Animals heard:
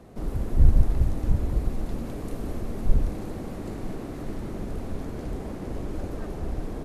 Canada Goose